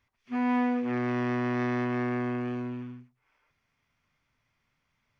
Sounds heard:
wind instrument and woodwind instrument, musical instrument, music